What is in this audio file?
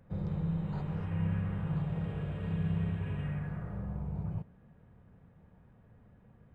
Ambient Space Noise 1 (30bpm 6m 24s)
Loopable, ambient noise, 6 mins 24 seconds long. Recorded at 30bpm in Ableton Live 10.
industrial, space, ambient